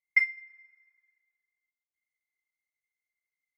This is part of a multisampled pack.
The chimes were synthesised then sampled over 2 octaves at semitone intervals.
metallic, one-shot, synthesised